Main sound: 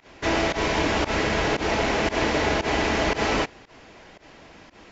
fan